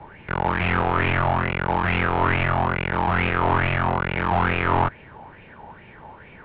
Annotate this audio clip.
Distorted sin wave scream 3 [LOUD]
processed, noisy, hard, noise, loud, distortion, flstudio, experimental, sfx, dark, gabber, distorted, vst, hardcore, sine